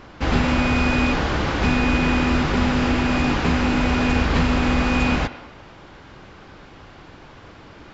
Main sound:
slide rail